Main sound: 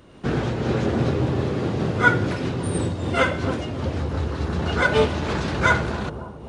dog bark